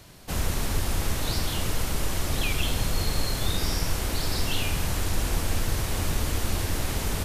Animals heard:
Black-throated Green Warbler, Red-eyed Vireo